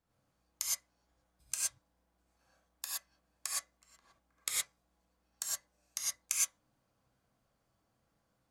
toggle switches 3
Chromium toggle switches from an old Videotek 2 Channel studio talkback studio monitor. Sennheiser ME66 to M Audio Delta